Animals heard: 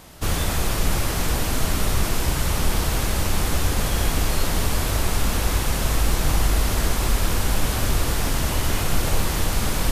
Blue Jay, Hermit Thrush